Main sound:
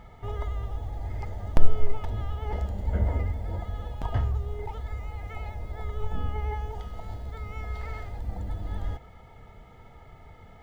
mosquito